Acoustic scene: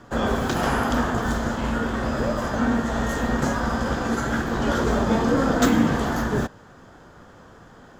crowded indoor